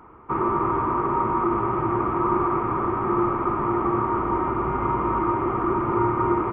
Melodrone multisample 16 - Metallic Interference - G#3
This sample is part of the “Melodrone multisample 16 - Metallic Interference” sample pack. A more industrial atmosphere with slow evolution. The pack consists of 7 samples which form a multisample to load into your favorite sampler. The key of the sample is in the name of the sample. These Melodrone multisamples are long samples that can be used without using any looping. They are in fact playable melodic drones. They were created using several audio processing techniques on diverse synth sounds: pitch shifting & bending, delays, reverbs and especially convolution.
atmosphere, ambient, drone, multisample